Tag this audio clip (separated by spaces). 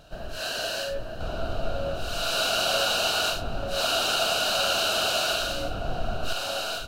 ghost alien synthesized-voices sound-effect processed wind electronic experimental